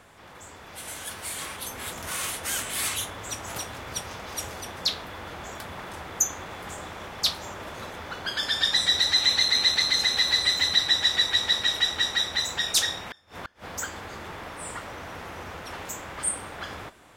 Seriema bird on early (sunny) morning in the interior of Minas Gerais, Brazil.